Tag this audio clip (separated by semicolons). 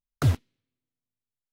Kick; compressors; lo-fi; sample